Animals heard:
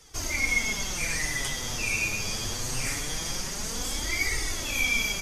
Amazonian Grosbeak, Hauxwell's Thrush, unidentified bird